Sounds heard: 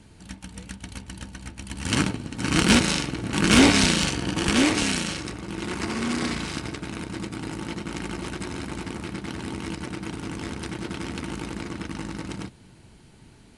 idling, race car and auto racing, accelerating and revving and vroom, engine, car, motor vehicle (road), vehicle